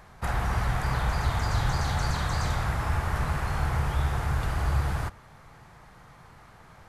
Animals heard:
Ovenbird, unidentified bird